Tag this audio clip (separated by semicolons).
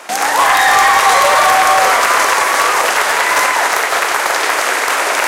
applauding; audience; auditorium; cheering; Clapping; People; show; theatre